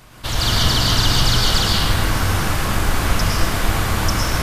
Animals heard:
Ovenbird, Unknown Mammal